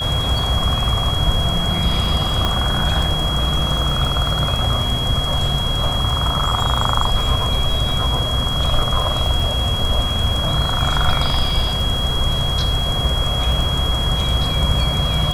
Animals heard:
Common Grackle, Red-winged Blackbird, Tufted Titmouse